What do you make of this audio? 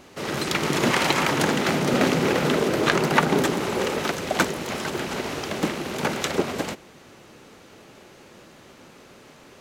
ice seekonk river
Ice floe breaking as it hits the shore of the Seekonk River in Providence, Rhode Island, USA. This recording contains three takes, from different positions. Recorded with a Sony PCM-D50. 120-degree mic pattern (wide stereo image). Some editing and compression/limiting has been applied.